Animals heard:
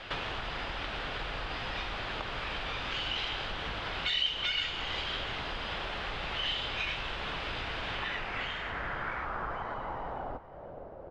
Crimson-fronted Parakeet